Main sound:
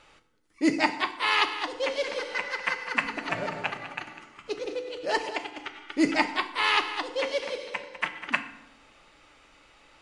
laughter